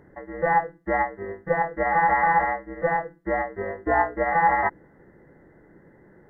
wah,wah,wah 100 bpm
Synth ran through a wah and BPF
Synth, wah, Bandpass